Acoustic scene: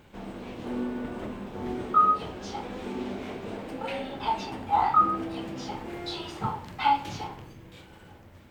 elevator